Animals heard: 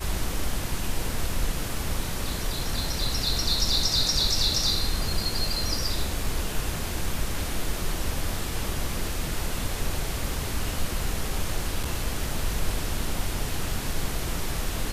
Ovenbird, Yellow-rumped Warbler